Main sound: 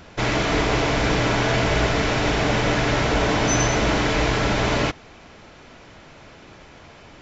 fan